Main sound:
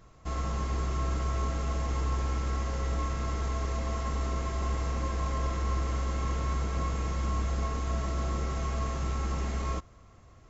fan